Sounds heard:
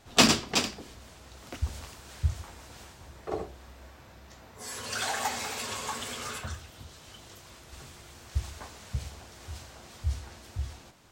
cutlery dishes, footsteps, running water, window open close